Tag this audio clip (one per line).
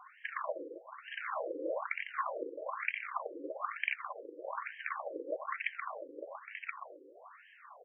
close
coffee
creak
creaky
foley
griding
grinder
loop
mechanism
rodeNTG4
rusty
small
squeak
squeaking
squeaky
turning
wheel
zoomH5